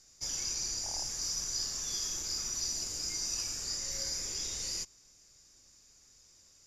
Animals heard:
Buff-throated Saltator, Gray-fronted Dove, Plumbeous Antbird